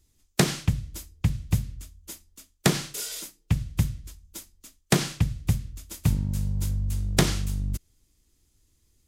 Smooth Science Groove-106-G
Nice driving, smooth groove in the key of G. 106 BPM. Ambient, atmospheric, cosmic. Has a science vibe to it, good for lead-ins and for plateaus.
ambient, atmosphere, atmospheric, cosmic, driving, g, groove, key, science, synths, technology